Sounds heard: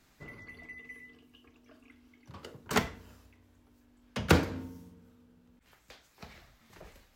door open close, footsteps, microwave